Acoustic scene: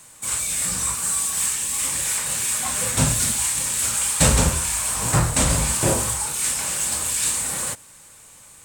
kitchen